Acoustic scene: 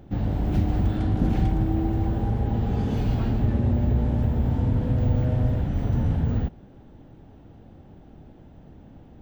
bus